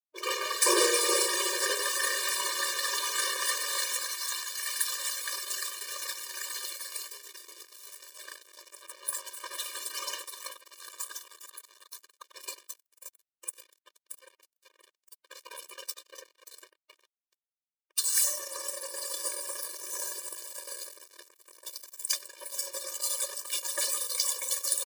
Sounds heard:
running water, toilet flushing